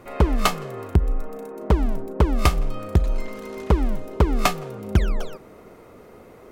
Loop with a pleasant melody and drums. cheers!
120-bpm, atmospheric, chillout, click, delay, drum, drumloop, glitch, loop, organic, pad, synthesizer